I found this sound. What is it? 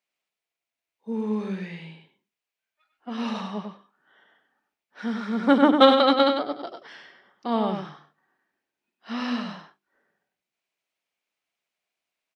AS000834 awe
voice of user AS000834
astonishment, female, wordless, vocal, human, awe, wonderment, amazement, wonder, voice, woman